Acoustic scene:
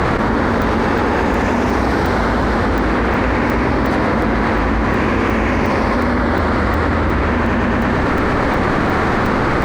street